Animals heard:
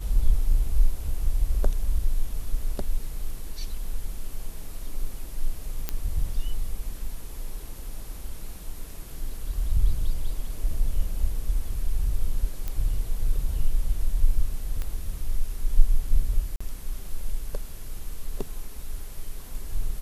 Hawaii Amakihi